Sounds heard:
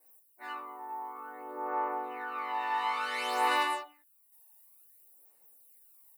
keyboard (musical), brass instrument, musical instrument, music